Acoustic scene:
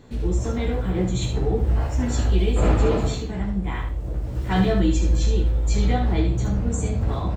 bus